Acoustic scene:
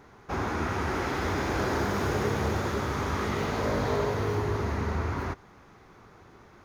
street